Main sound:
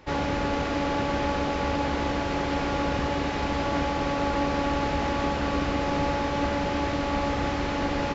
fan